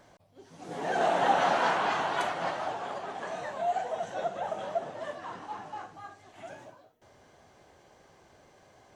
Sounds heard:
crowd, laughter, human group actions, human voice